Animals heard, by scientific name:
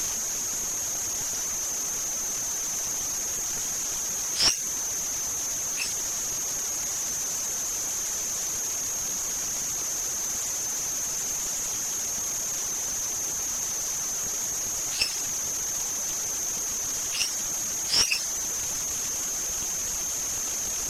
Dendropsophus minutus, Leptodactylus podicipinus